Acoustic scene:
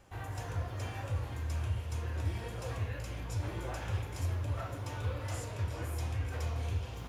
cafe